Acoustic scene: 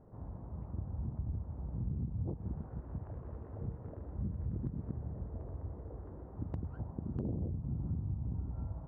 residential area